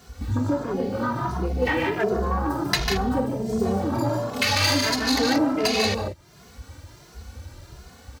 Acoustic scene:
restaurant